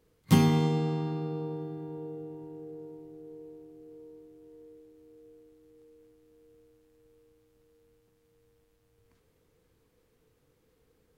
yamah Cm7
Yamaha acoustic guitar strummed with metal pick into B1.
chord, c, amaha, guitar, minor, acoustic, 7th